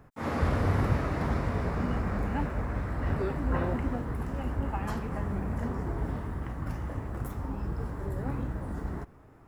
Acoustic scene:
residential area